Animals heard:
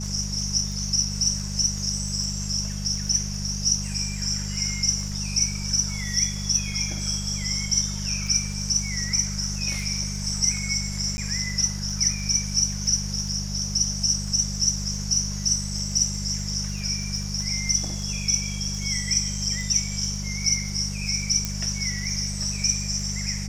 Amazonian Grosbeak, Black-faced Antthrush, Buff-breasted Wren, Hauxwell's Thrush, Thrush-like Wren, White-bellied Tody-Tyrant, unidentified bird